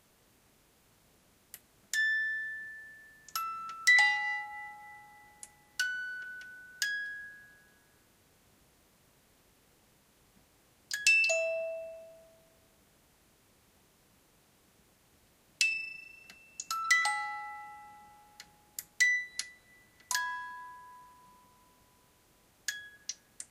The sound of a pull-cord toy playing the end of nursery rhyme, Row, Row, Row Your Boat.